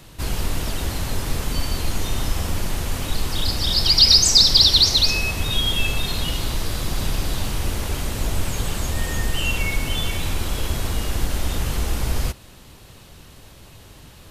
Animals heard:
Black-and-white Warbler, Chestnut-sided Warbler, Hermit Thrush, Mourning Warbler, Winter Wren